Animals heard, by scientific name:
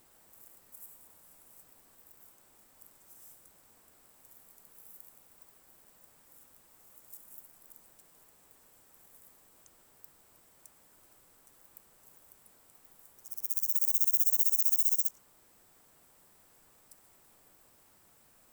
Omocestus antigai